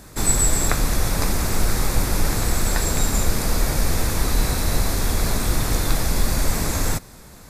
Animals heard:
Black-and-white Warbler, Golden-crowned Kinglet, White-throated Sparrow